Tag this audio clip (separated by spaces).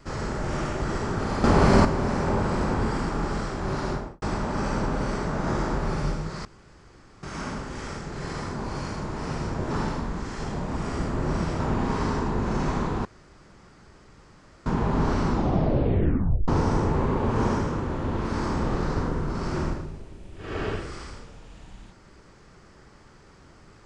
scrape bike rubber-scratch reaper processed-sound tire abelton s-layer spinning SD702